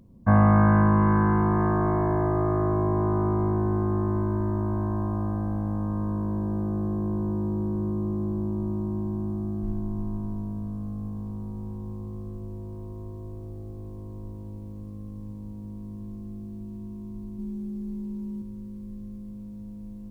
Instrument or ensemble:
grand piano